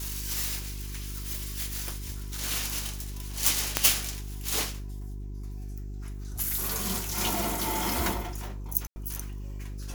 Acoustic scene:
kitchen